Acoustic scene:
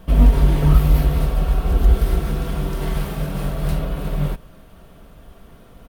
elevator